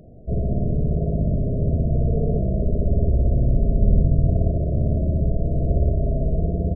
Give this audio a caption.
ZOOM0003 Tr1 trim3
Deck of an alien spaceship